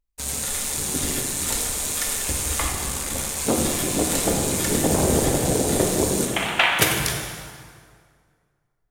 High Speed Wall Crash OS
Mountain-Bike Wall Crash
Mountain-Bike, Wall, Crash